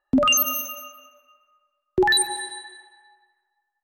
Electronic Beeps
Two beeps, one as a selection, other as a confirmation or "complete" sound.